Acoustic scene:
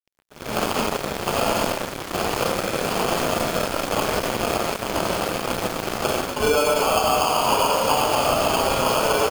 subway station